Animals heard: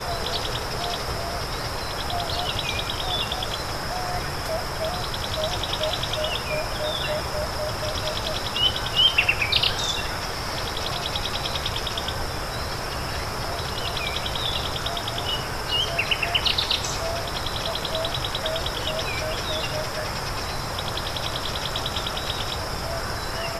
Emerald-spotted Wood-Dove